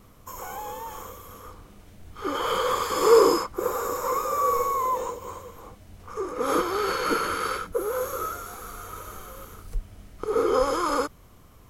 Heavy Breath Wheezing
Breath, Breathing, Wheezing